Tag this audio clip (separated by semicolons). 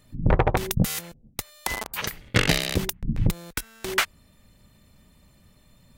Percussion; Abstract; Loops